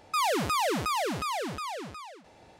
Descending chirp with delay effect
decimated, chip, chippy, video, 8bit, video-game, computer, arcade, 8-bit, game, lo-fi, noise, robot, retro